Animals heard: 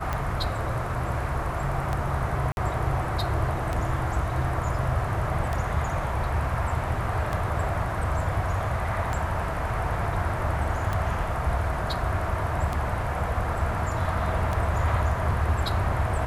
Black-capped Chickadee, Red-winged Blackbird, Tufted Titmouse